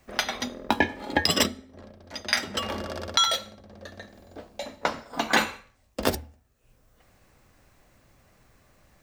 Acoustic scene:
kitchen